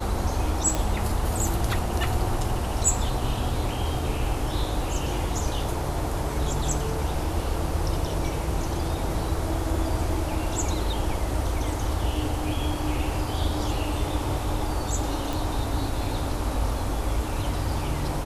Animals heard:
American Robin, Scarlet Tanager